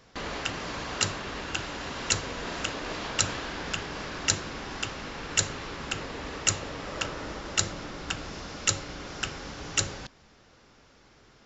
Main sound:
valve